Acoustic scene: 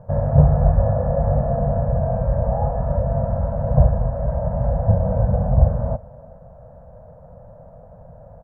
residential area